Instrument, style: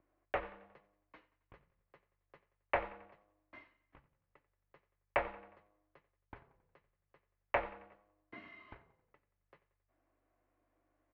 drum kit, rock